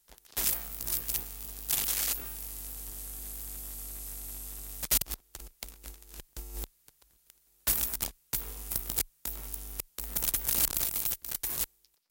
Signal interference. Alien communication.